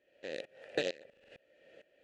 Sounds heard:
fart